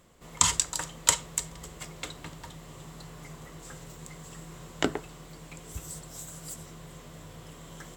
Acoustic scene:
kitchen